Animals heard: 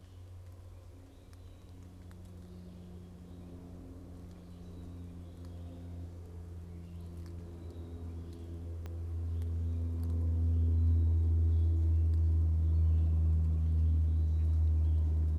Red-eyed Vireo